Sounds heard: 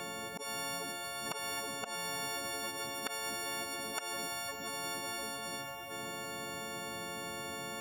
cheering, human group actions